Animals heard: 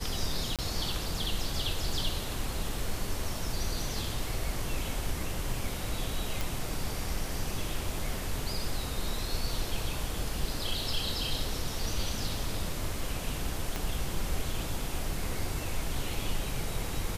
Chestnut-sided Warbler, Eastern Wood pewee, Mourning Warbler, Ovenbird, Red-eyed Vireo, Rose-breasted Grosbeak, Scarlet Tanager, White-throated Sparrow